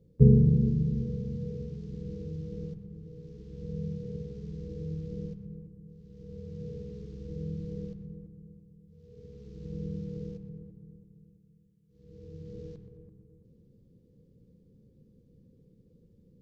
deep pad sounds based on mallet sounds, physical modelling